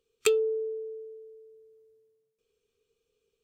Kalimba (note A)
A cheap kalimba recorded through a condenser mic and a tube pre-amp (lo-cut ~80Hz).
Tuning is way far from perfect.
african, ethnic, instrument, kalimba, piano, thumb, thumb-piano